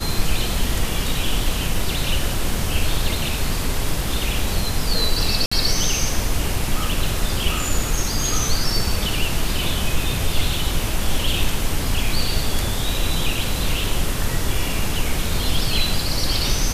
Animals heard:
American Crow, Black-throated Blue Warbler, Brown Creeper, Eastern Wood pewee, Red-eyed Vireo, Wood Thrush